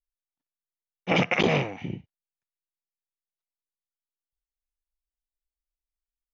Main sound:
throat clearing